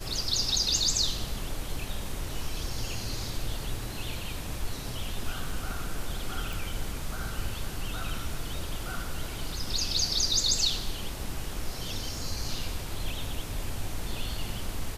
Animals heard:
American Crow, Chestnut-sided Warbler, Eastern Wood pewee, Red-eyed Vireo